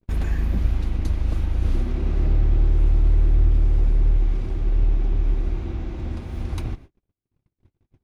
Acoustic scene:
car